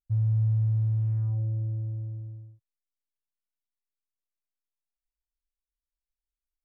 Bass Sin Swing Umbrella end - one shot
Made with FruityLoops. Low frequency, not suitable for cheap speakers.